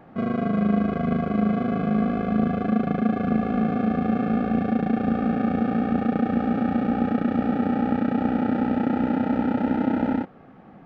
cool casio sk-1 effect when you hit the loop set button after pressing and holding a key... vibrato should be on and use a sample (no preset)
casio, loop, sk1, sound-effect, vibrato